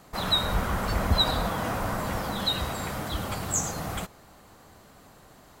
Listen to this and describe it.
This very happy bird-song was recorded in Late winter/very early spring of 2012. It was a cold, partly sunny morning after a cold night, yet this red male cardinal was singing proud and loud. Recorded in a small town, with some traffic sounds in the back. Also, if you listen close enough you will hear some starlings in the background with their waking up chorus. Recorded using the Handy/Zoom H4N recorder and a Samson C0-2 microphone mounted inside my home-built parabolic reflector.